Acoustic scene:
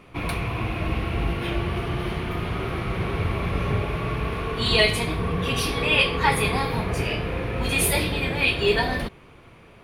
subway